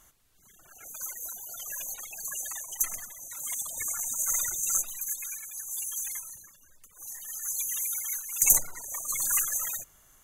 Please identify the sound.
Metal,Pipes,Scratch,Clank,Loud,Abrasive,Crash,Great,Hall
Part of a series of various sounds recorded in a college building for a school project. Recorded with a Shure VP88 stereo mic into a Sony PCM-m10 field recorder unit.
field-recording, school